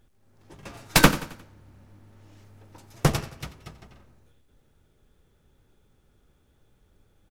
Taking Product
Taking a product from a vending machine.
campus-upf, product, take, UPF-CS12, vending-machine